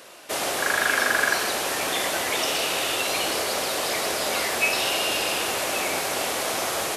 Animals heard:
Gray Catbird, Red-winged Blackbird, unidentified bird